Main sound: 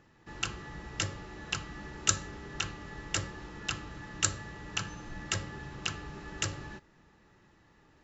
valve